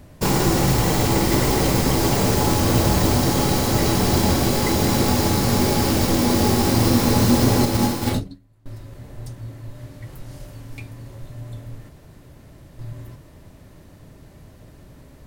Toilet Flush
Toilettenspülung
Chasse d‘eau
Sciacquone
Inodoro
Stereo / Zoom H1
bathroom, flush, flushing, restroom, toilet, washroom